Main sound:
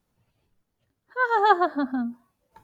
laughter